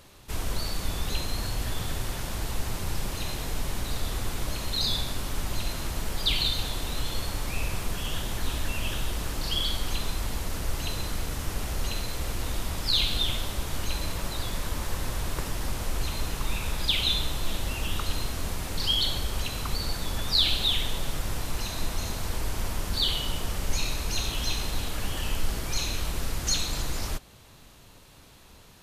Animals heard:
American Robin, Blue-headed Vireo, Eastern Wood pewee, Scarlet Tanager